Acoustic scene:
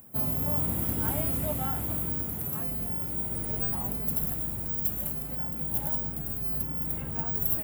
bus